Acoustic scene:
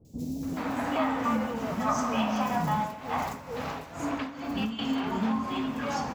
subway station